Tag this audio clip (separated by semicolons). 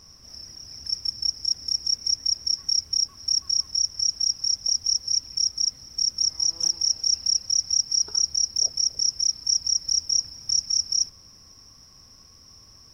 birds; crickets; field-recording; insects; marsh; nature; spring